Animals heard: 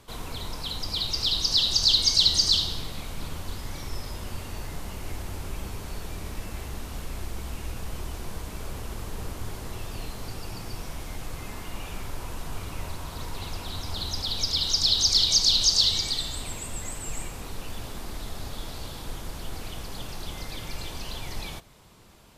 Black-and-white Warbler, Black-capped Chickadee, Black-throated Blue Warbler, Ovenbird, Rose-breasted Grosbeak, Wood Thrush